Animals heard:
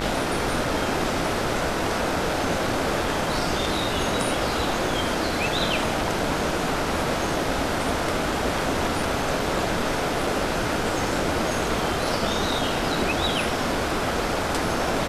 Rufous-breasted Wren